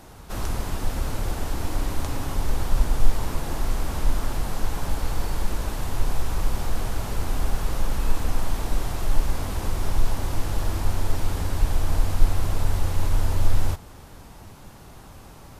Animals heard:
Black-throated Green Warbler